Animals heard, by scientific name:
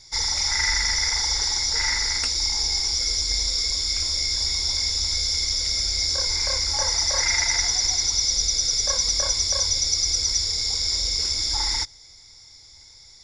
Boana albopunctata, Boana lundii